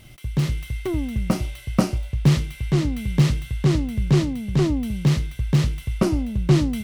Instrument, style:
drum kit, punk